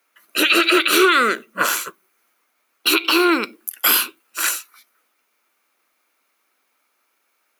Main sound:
throat clearing